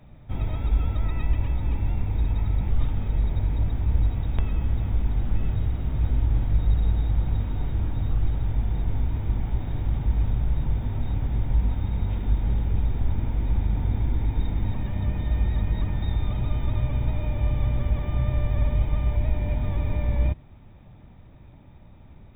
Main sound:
mosquito